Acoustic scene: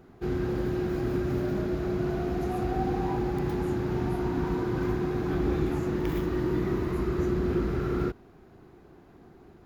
subway